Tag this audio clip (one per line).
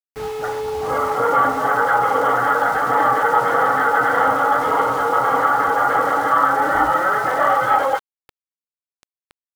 futuristic
experimental
artistic